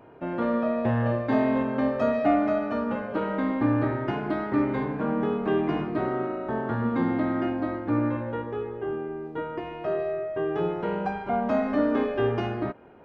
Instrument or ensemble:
solo piano